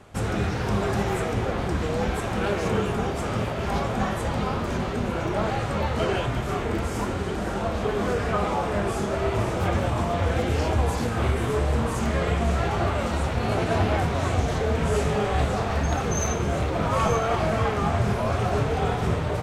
I have recorded this file on a fridaynight on leidseplein square in Amsterdam, Holland.
crowd, exterior, field-recording, music, night, talking